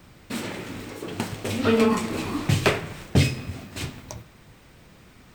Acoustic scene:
elevator